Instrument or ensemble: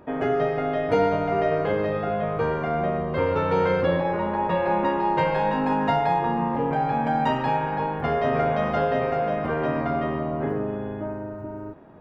solo piano